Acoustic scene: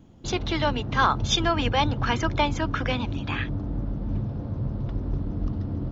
car